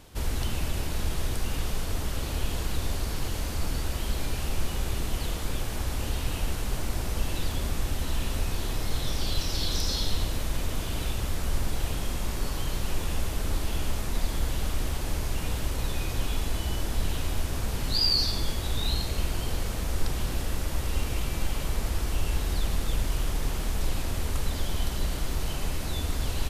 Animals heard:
Blue-headed Vireo, Eastern Wood pewee, Hermit Thrush, Ovenbird, Red-eyed Vireo